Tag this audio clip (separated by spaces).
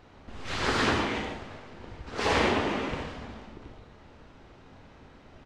clothes clothing cotton curtain curtains structure synthetic textile texture